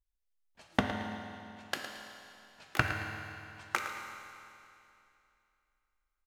Melon Impacts 3
Shooting a melon with a Longbow.
Archery, arrow, arrows, bow, melon, shoot